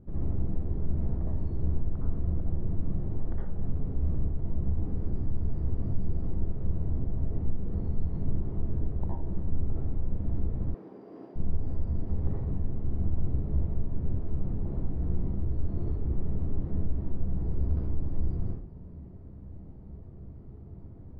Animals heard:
Black-throated Green Warbler, Dark-eyed Junco